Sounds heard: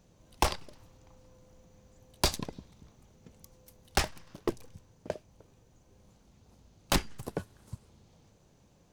wood